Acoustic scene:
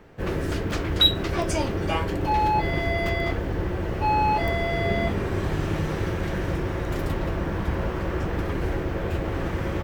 bus